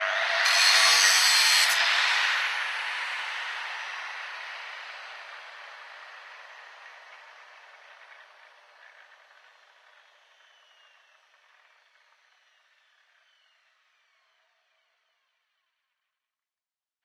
Hilti angle grinder 230mm (electric) running once cutting steel and slowing down.